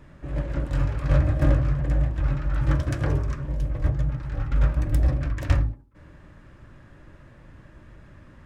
This is one of those Office Water Cooler bottles rolling its got nice low end, I've even forced downsampled it to play at 8000k or something and it sounds like some spaceship ambience or something.